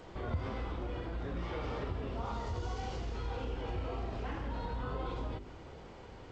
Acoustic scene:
cafe